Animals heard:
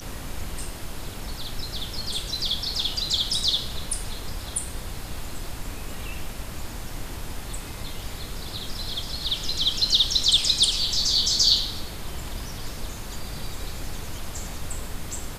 Ovenbird, Unknown Mammal, Wood Thrush